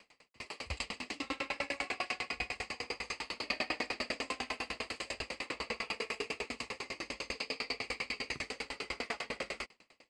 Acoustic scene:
subway station